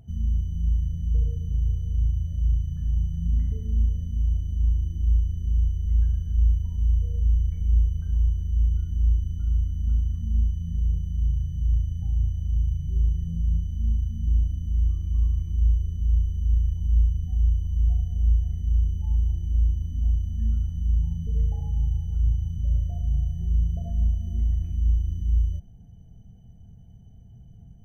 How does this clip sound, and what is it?
Dark Background Cave 1
A dark ambient background sfx sound creating a mysterious feeling for your game. Perfect for cave, dungeon, industrial, etc.
Looping seamless (with short fades).